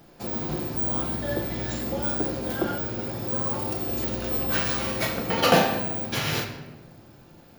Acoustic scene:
cafe